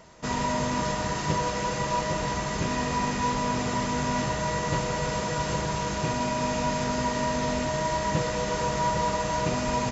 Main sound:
slide rail